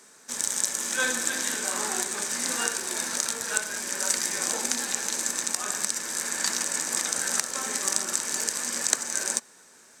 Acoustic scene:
restaurant